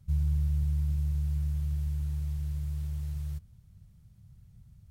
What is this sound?
Tape Bass 7
Lo-fi tape samples at your disposal.
bass, collab-2, Jordan-Mills, lo-fi, lofi, mojomills, tape, vintage